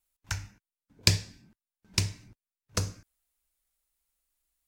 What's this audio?
dh key collection
A couple of key presses and enter keys on my Apple Magic Keyboard 2.
type, keyboard, laptop, keystroke, computer, key, office, keys, typing